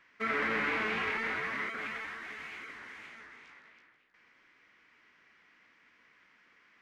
Synth squiggle #1
A short synth squiggle.
Digitally synthesized with LMMS & Audacity.
sample, synth, electronic